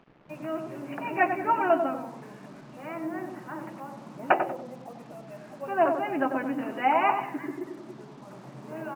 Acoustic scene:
park